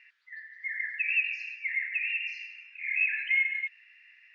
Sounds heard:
bird, wild animals, animal